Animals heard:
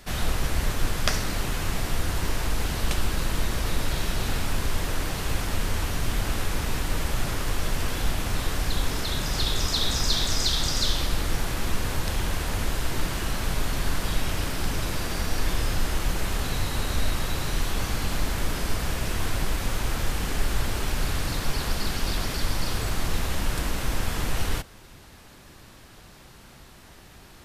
Ovenbird, Winter Wren